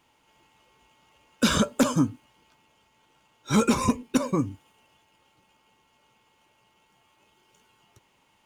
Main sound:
cough